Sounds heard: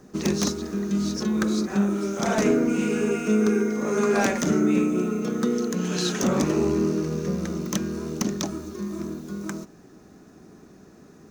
acoustic guitar, guitar, plucked string instrument, musical instrument, music